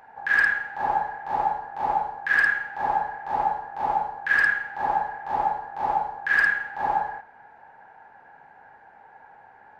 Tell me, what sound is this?
un son en echo, click truck